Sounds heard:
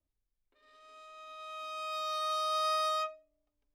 bowed string instrument, musical instrument, music